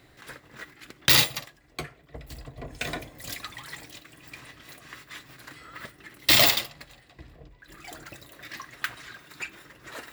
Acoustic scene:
kitchen